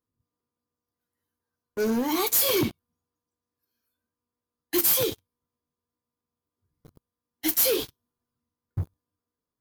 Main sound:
sneeze